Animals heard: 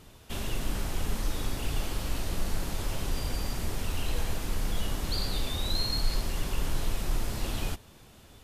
Black-throated Green Warbler, Eastern Wood pewee, Red-eyed Vireo